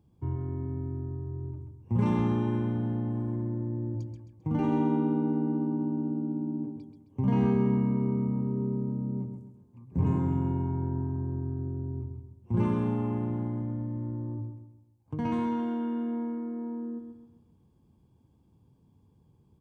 Andy 3 - 90 BPM - Gtr. 02 - Notas largas - 3rd Fret
Guitar recorded in a session using Boss GT-100 Effects proccesor.
Guitar, Long-notes, Picking, Recording